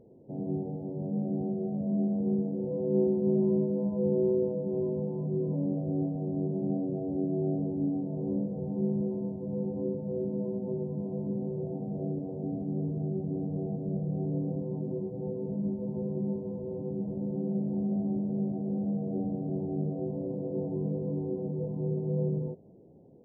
a pitched down recording of distant fire-trucks, that actually sounds like a minimalistic composition. other then pitching (without time correction) there were no additional effects used or any editing/layering done. I really like the occasional birds that the microphones captured, and how they sound pitched-down together with the sirens.
KM201-> ULN-2-> DSP.